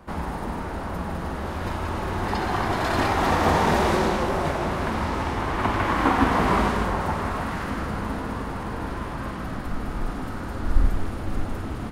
Hillcrest Afternoon
A day in the small town of Hillcrest, CA, with traffic and people talking.
people, streets